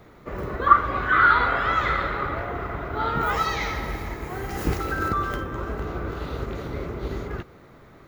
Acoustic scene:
residential area